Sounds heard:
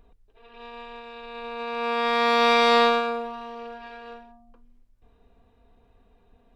bowed string instrument, musical instrument, music